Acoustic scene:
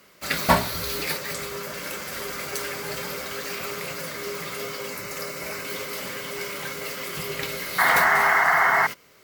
restroom